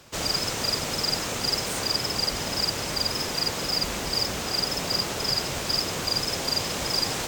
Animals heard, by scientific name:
Gryllus pennsylvanicus